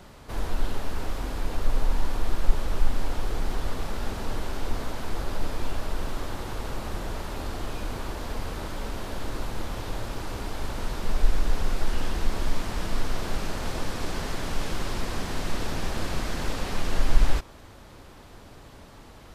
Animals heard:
Red-eyed Vireo